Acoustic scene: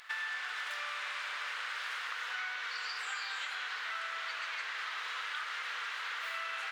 park